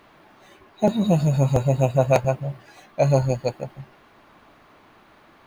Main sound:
laughter